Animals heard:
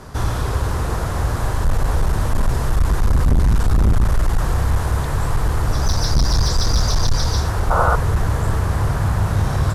Gray Catbird, Swamp Sparrow, unidentified bird